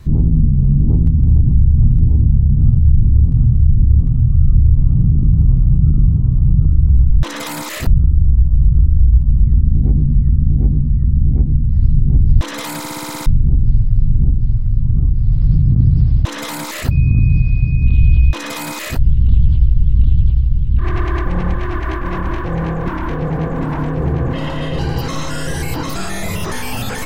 This sound need no explanation. If you play this one minute clip with full volume in darkness and being aone, your hair will rise.
creepy, fear, terror, horror